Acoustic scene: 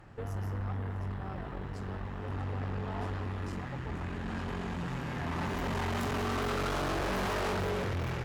residential area